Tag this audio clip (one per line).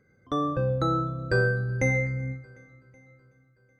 effect
intros
bleep
clicks
intro